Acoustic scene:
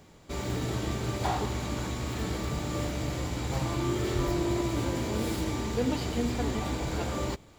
cafe